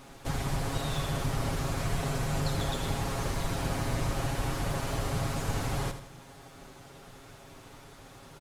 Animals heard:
American Goldfinch, Blue Jay